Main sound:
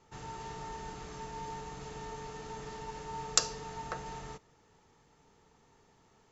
valve